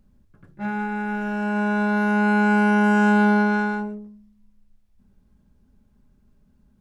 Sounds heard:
bowed string instrument, musical instrument, music